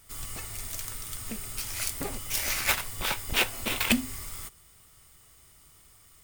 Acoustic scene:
kitchen